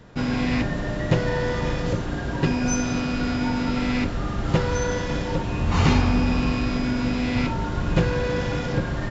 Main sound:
slide rail